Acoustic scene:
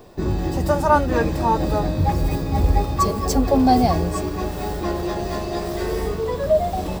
car